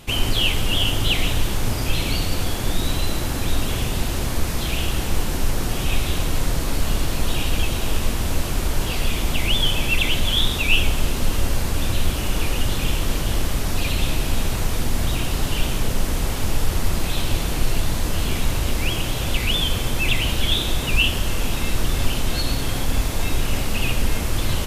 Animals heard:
Eastern Wood pewee, Red-breasted Nuthatch, Red-eyed Vireo, Scarlet Tanager